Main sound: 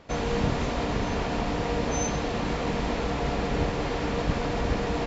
fan